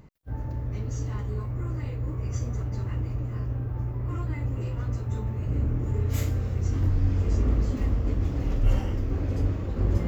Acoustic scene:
bus